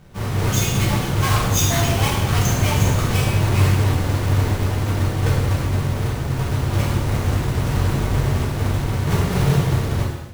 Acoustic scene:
car